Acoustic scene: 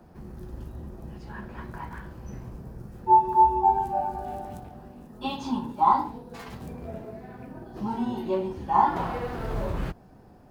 elevator